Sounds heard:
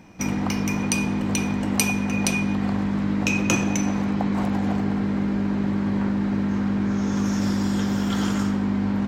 coffee machine, cutlery dishes, microwave